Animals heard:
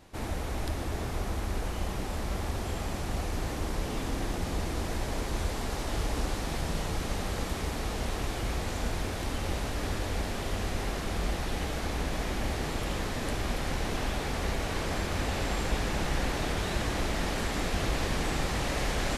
Cedar Waxwing